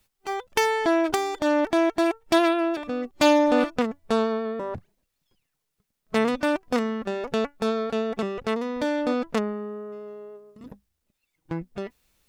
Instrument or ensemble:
acoustic guitar